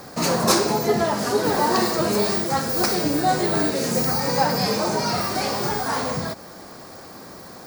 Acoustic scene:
crowded indoor